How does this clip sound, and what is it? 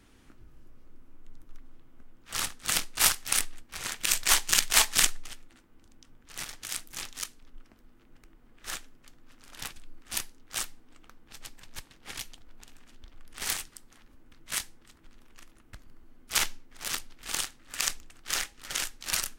Me doing a quick solve of a 10x10x10 Cube
Rubikscube, Click, Rubiks, Cube, Puzzel, Crunch